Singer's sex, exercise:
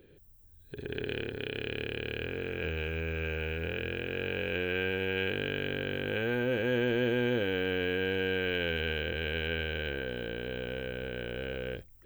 male, arpeggios